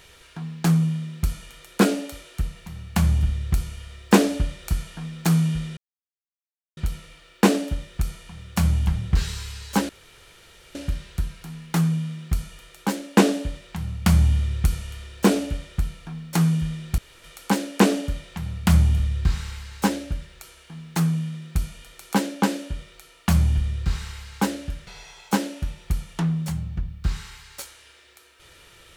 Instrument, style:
drum kit, soul